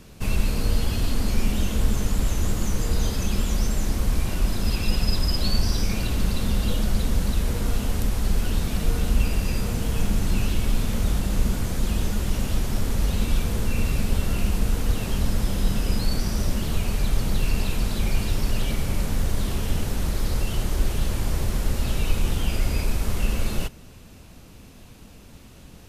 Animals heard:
American Robin, Black-and-white Warbler, Black-throated Green Warbler, Ovenbird, Red-eyed Vireo, Yellow-rumped Warbler